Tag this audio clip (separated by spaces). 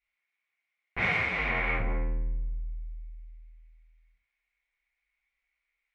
overdrive gabber hard saw-wave kick-drum percussion bass-drum hardstyle distortion f-sharp drum oneshot kick overdriven distorted bass saw hardcore kickdrum